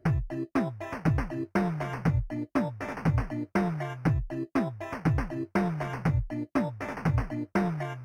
8 bit game loop 004 simple mix 3 short 120 bpm
bpm, electronic, gamemusic, loop, 120, bass, josepres, 8-bit, electro, loops, nintendo, gameloop, synth, game, free, beat, sega, 8-bits, bit, 8bitmusic, gameboy, 8bit, 8, mario, drum, music